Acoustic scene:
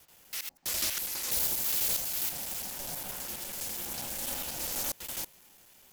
restroom